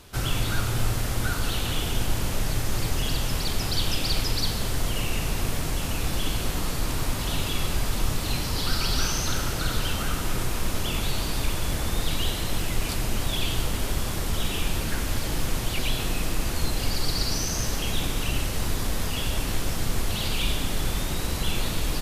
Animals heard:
American Crow, Black-throated Blue Warbler, Eastern Wood pewee, Ovenbird, Red-eyed Vireo